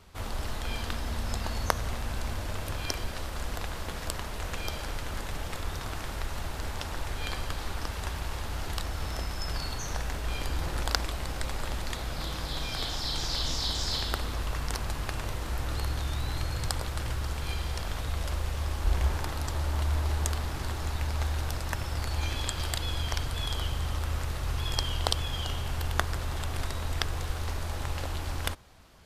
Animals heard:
Black-throated Green Warbler, Blue Jay, Eastern Wood pewee, Ovenbird